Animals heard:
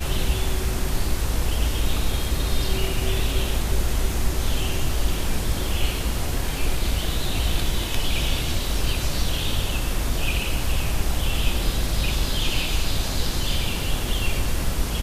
Ovenbird, Red-eyed Vireo, Veery